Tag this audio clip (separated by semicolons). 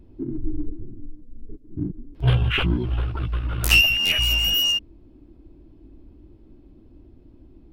UFO; Effect; Space; Sci-FI; Alien; Scary; Monster; Connection; Radio; Sound; Spacecraft